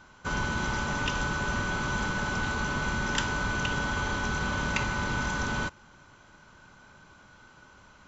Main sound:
pump